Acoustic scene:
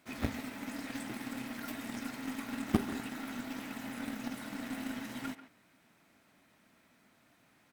kitchen